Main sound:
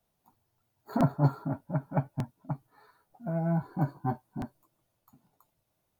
laughter